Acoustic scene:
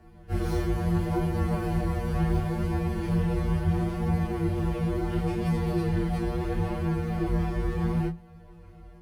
subway station